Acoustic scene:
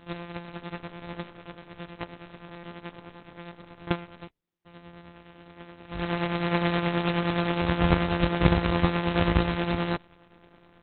restroom